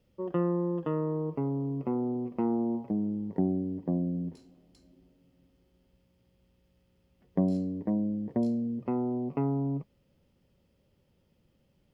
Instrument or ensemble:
electric guitar